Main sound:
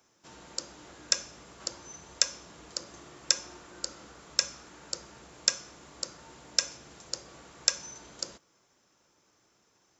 valve